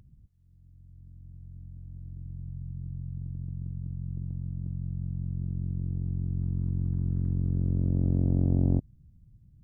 An effected trumpet
trumpet, fx